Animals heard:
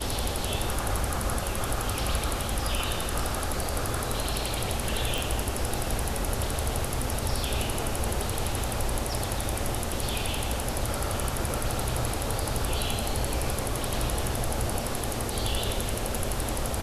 Red-eyed Vireo, Wood Thrush